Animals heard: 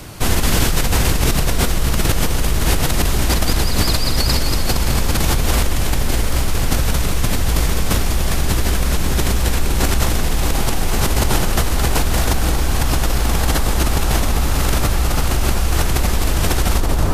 Yellow-rumped Warbler